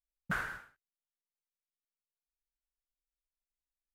Menu Move 1
A retro video game menu sound effect. Played when the player moves between selections.
sound, effect, nintendo, menu